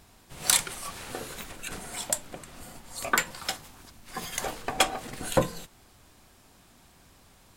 Joxa med galgar
The sound of me pulling on some coathangers.